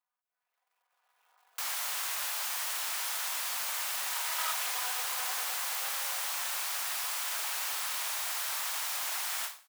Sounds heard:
race car and auto racing, accelerating and revving and vroom, car, motor vehicle (road), vehicle, engine